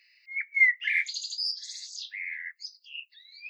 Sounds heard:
bird, wild animals, animal